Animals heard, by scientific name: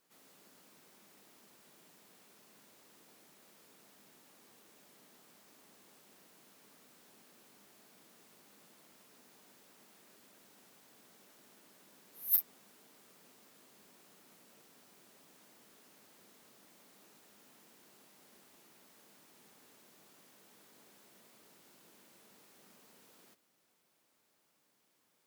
Poecilimon nonveilleri